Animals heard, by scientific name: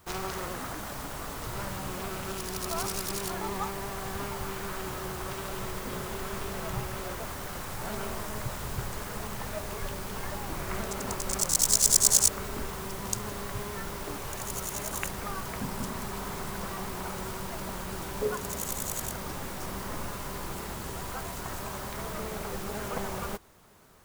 Chorthippus binotatus